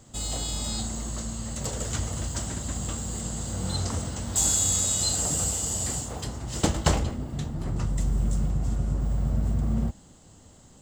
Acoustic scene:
bus